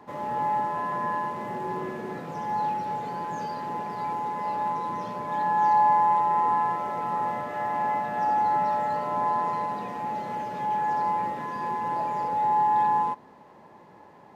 Siren ambience Manoa valley
Honolulu, Hawaii. Siren ambience in Manoa valley. Thursday October 1, 2015. You can hear a DSA and 2 Thunderbolt 1000T's.
1000AT, 1000BT, Civil, Defense, DSA, Siren, Thunderbolt